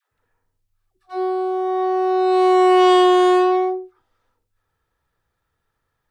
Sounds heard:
wind instrument and woodwind instrument, musical instrument, music